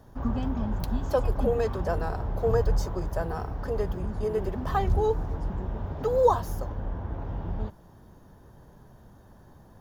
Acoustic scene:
car